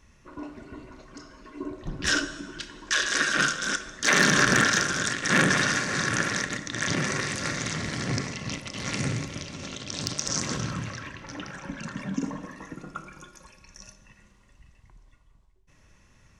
Kitchen-Sink-Drain-8
This is a stereo recording of me draining my kitchen sink. It was recorded with my Rockband USB Stereo Microphone. It was edited and perfected in Goldwave v5.55. The ending is intense in this audio clip! I filled my sink about half full (it is a double, stainless steel sink), and I pulled the stopper from the sink, and about 5-10 seconds later, a vortex showed up, and there was some pretty good action going on! Loud and proud...just the way I like it! Enjoy!
sink, glub, plughole